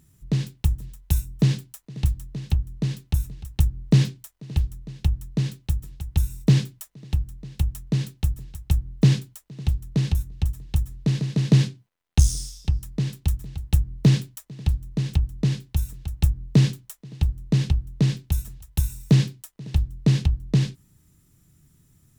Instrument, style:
drum kit, funk